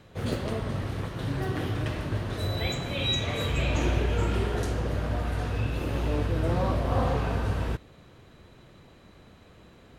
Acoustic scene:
subway station